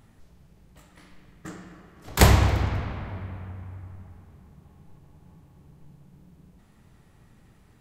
Door Smash 1
Door slamming shut. A heavy door falls closing shut on its own at HTW Berlin.
Recorded with a Zoom H2. Edited with Audacity.
doors, denied, htw-berlin, slamming, berlin, shut, slam, metal, campus, school, shutting, field-recording, echo, bang, door, heavy, gate, banging, close, university, entrance, closing, htw, architecture